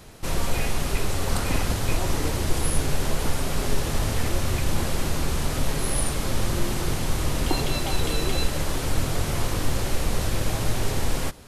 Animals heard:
Green Jay